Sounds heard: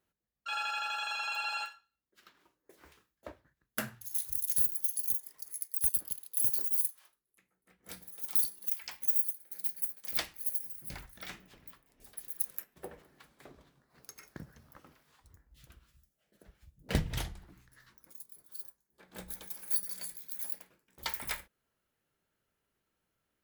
bell ringing, door open close, footsteps, keychain